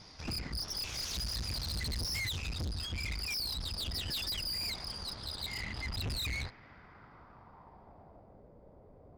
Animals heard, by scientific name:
Gryllus campestris